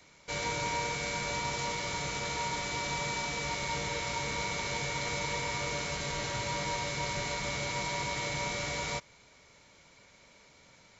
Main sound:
pump